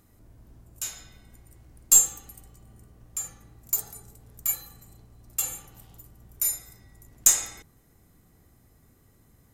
metal clanking
clanking, clank, metal, echo